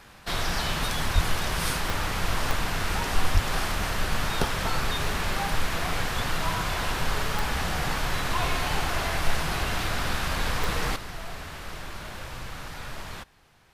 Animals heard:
Hermit Thrush, Ovenbird